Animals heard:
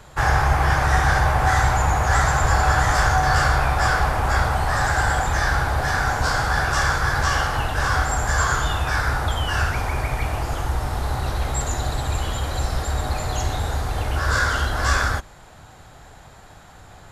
American Crow, Black-capped Chickadee, Gray Catbird, Hairy Woodpecker, Northern Cardinal